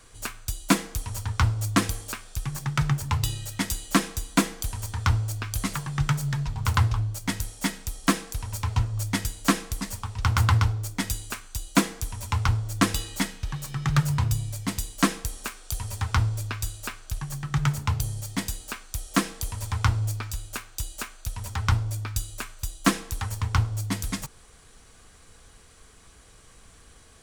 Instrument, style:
drum kit, latin